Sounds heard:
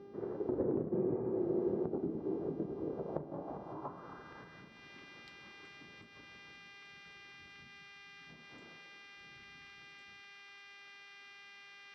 thunder, thunderstorm